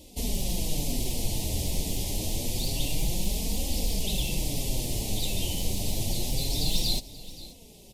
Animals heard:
Ovenbird, Red-eyed Vireo